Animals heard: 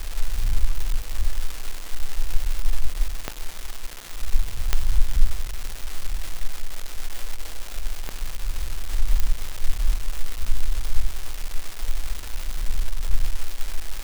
Hawaiian Petrel